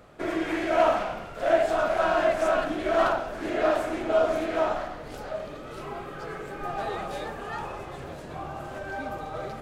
Athens demo 2008
This is a demonstration I recorded in Athens, Greece in 2008.
People passing by and shouting against the police.
Made with and H4 recorder.
athens, 2008